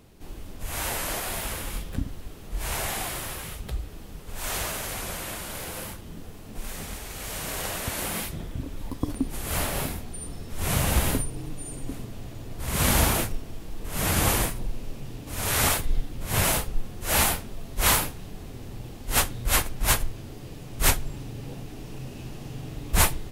Paint brush
All type of brushes on canvas, fast, slow , long circular brushes, anything needed in post. recorded on zoom h5
sponge, canvas, Pain, Paintbrush, Brush